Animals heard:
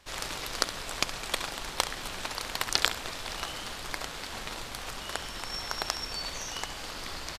Black-throated Green Warbler, Pine Warbler, Unknown